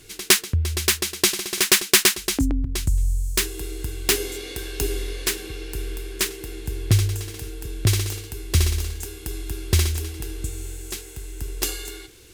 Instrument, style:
drum kit, latin